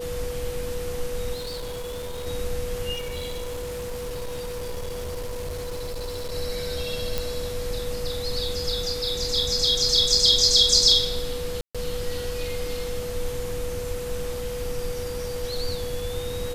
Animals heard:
Black-capped Chickadee, Eastern Wood pewee, Ovenbird, Pine Warbler, Wood Thrush, Yellow-rumped Warbler